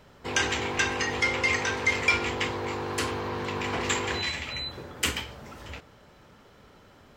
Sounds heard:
coffee machine, keyboard typing, phone ringing